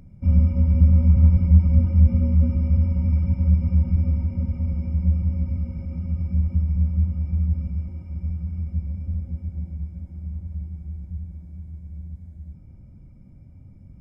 Atmospheric sound for any horror movie or soundtrack.
Atmosphere, Evil, Freaky, Halloween, Horror, Scary, Terror